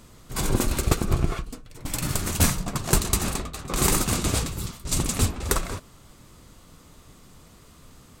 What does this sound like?
Running aluminum foil over the mic.
aluminum, foil, metal